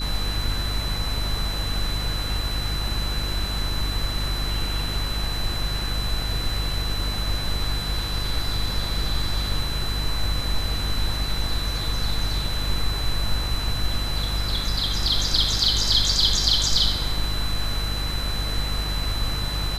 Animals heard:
Ovenbird, Red-eyed Vireo